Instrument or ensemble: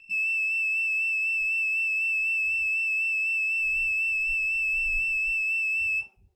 renaissance organ